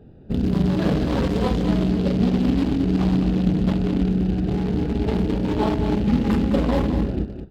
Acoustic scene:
restaurant